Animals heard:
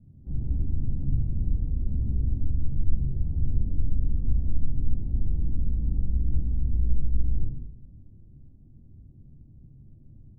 Red-eyed Vireo